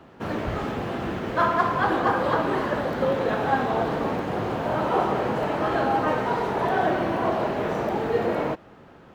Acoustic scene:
crowded indoor